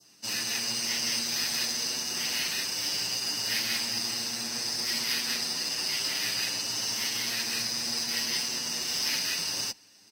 What do you do if you enjoy recording the natural sounds of our planet and you can't sleep at 2:00 in the morning on a hot August evening?
You go out and record the insect chorus of course!
Recording made with the Zoom H4N and the internal microphones.
field-recording, insects, peaceful, sound-scape, summer